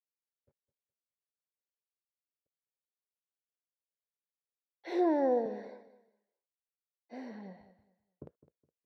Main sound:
sigh